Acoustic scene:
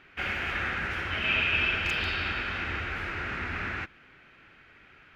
subway station